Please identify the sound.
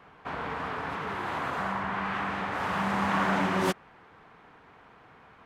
Highway Regular traffic (medium distance)
Regular traffic on Brussels’ Ring, recorded from a bridge on a Sunday afternoon.
120 degrees stereo (Sony PCM D100)